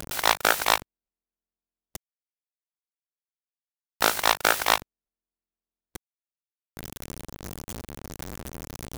A short electronic noise loosely based on a frog croaking in the yard.
toad, electronic, ambience, evening, noise, water, pond, morning, ambient, croak, frogs